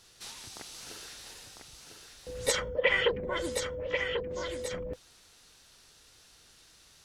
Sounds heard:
breathing, respiratory sounds